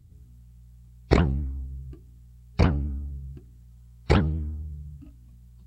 experimenting with a broken guitar string. a series of longer warbling notes, with a wide range of tonal variation-caused by pulling on the broken string at various strengths while plucking it.
notes, experimental, pluck, plucked